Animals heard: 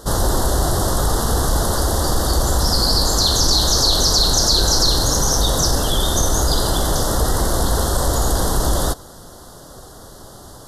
Ovenbird